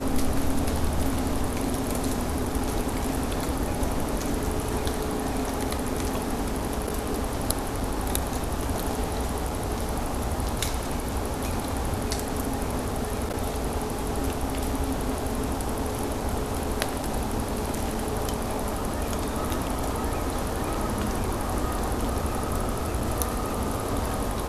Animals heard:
Canada Goose